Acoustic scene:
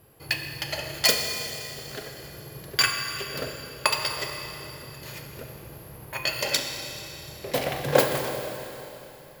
kitchen